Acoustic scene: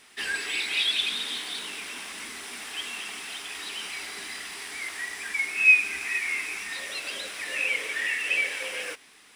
park